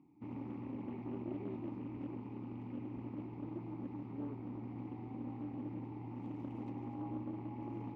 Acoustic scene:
subway